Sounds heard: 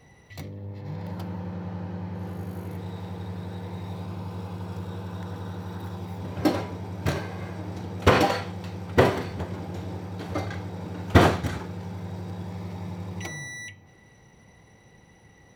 microwave, wardrobe drawer open close